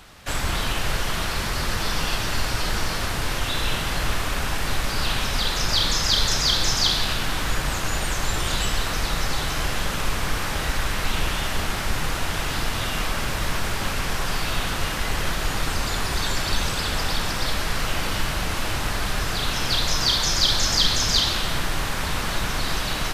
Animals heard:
Blackburnian Warbler, Ovenbird, Red-eyed Vireo